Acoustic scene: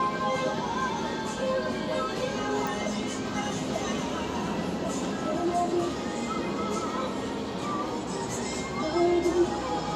street